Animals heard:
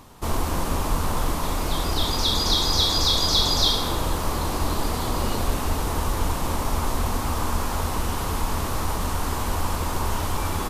Ovenbird